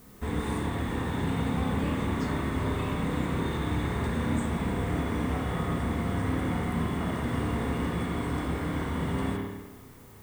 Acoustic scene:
subway